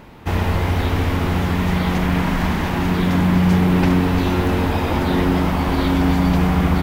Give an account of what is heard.
Urban Atmos leaves lawnmover in distance
Suburban atmos with wind through trees and a lawnmower in distance